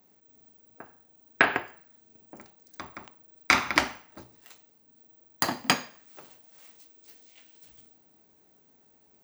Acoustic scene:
kitchen